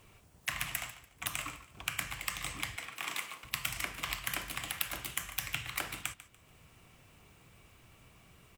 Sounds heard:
keyboard typing